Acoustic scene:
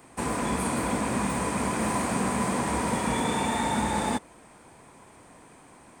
subway station